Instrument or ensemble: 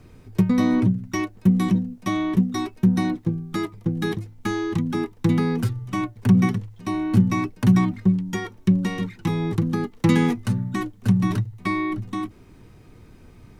acoustic guitar